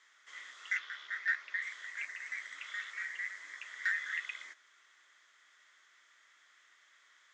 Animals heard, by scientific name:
Boana bischoffi, Leptodactylus latrans, Scinax perereca, Sphaenorhynchus surdus